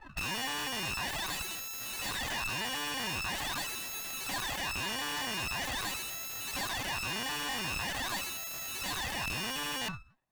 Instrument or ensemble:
baroque alto recorder